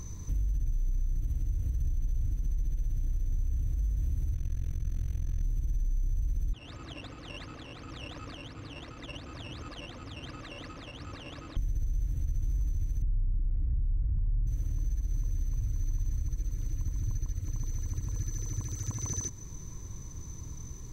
Deep Bass Drone
A low, rumbling bass sound with a short little "gurgle" at the end. A creepy sound for scary conditions. Made by low-passing a unisoned saw + subtle FX.